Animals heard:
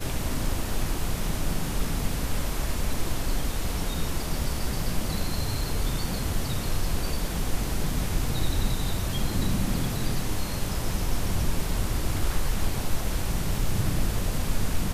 Winter Wren